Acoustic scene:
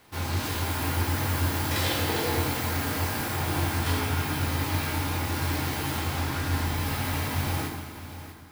restaurant